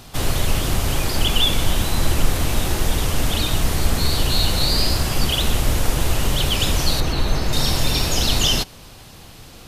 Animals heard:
Black-throated Blue Warbler, Eastern Wood pewee, Indigo Bunting, Red-eyed Vireo